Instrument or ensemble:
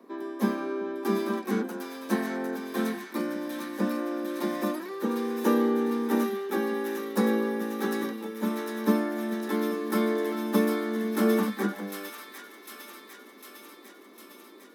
acoustic guitar